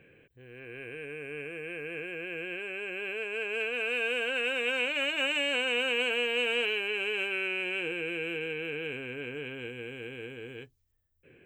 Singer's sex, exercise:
male, scales